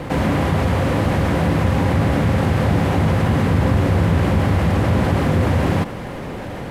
170722 MediumFerry CarDeck R
Inside the car deck of a medium sized passenger ferry underway to the Island of Öland in Sweden. The deck is open to the sea on the fore and aft sections of the ship, so some sea chop can be heard in the rear. Drone of the diesel motors with a full frequency range dominates.
Recorded with a Zoom H2N. These are the REAR channels of a 4ch surround recording. Mics set to 120° dispersion.
engine, interior, ferry, field-recording